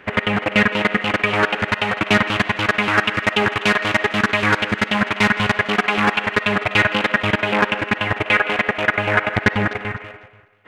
gap filla
synth riff i created to "fill the gaps" in my hard trance track
synth, loop, hard, trance, processed